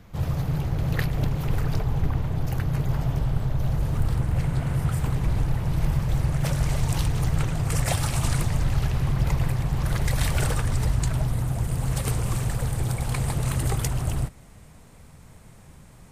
eighty containers 1
About 80 sea containers moving downstream on a ship towards Rotterdam (nl). I'm sitting on the riverbank with a recording Edirol R-09.
field-recording, traffic, water, river, engine, noise, nature